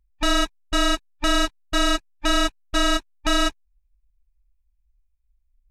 An electronic, looping alarm. Could be a futuristic wake-up call or an emergency signal.
SofT Hear the Quality
Electronic, Alarm, Beep, Alert, Emergency